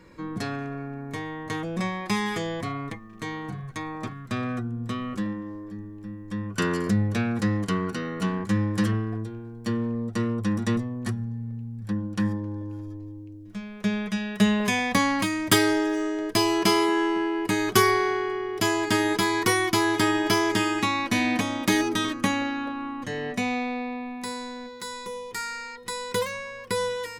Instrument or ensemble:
acoustic guitar